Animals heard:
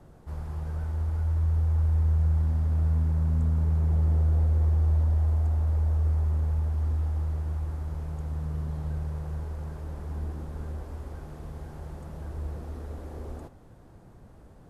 American Crow